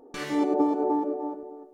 magic burst
made using synths, reverbs, and delays.
reverb, synth, wizard, wand, Magic, sparkles